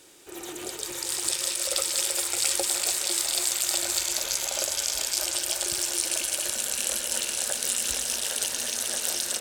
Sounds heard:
water tap and faucet, domestic sounds and home sounds